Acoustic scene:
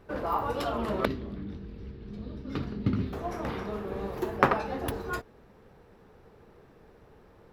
restaurant